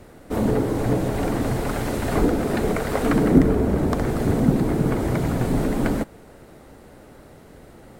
Various thunder bolt noises, with different intensities.
storm, lightning, rain, thunder